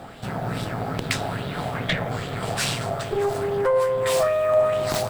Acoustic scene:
elevator